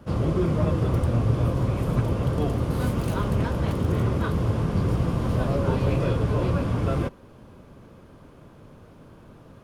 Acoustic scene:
subway